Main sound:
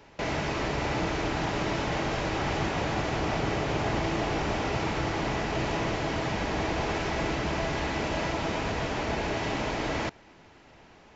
fan